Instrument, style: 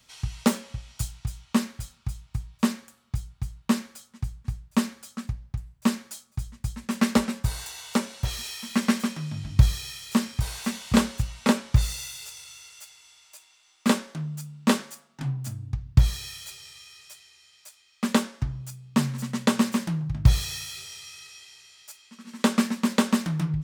drum kit, rock